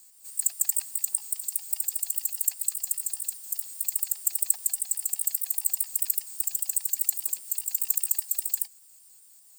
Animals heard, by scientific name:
Decticus albifrons